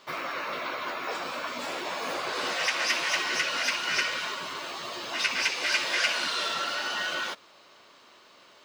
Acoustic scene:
park